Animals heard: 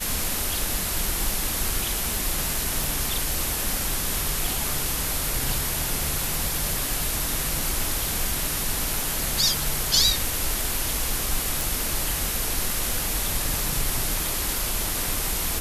Hawaii Amakihi, House Finch